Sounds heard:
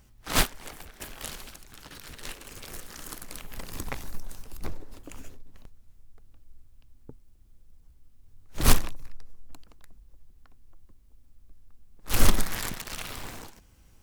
crumpling and crinkling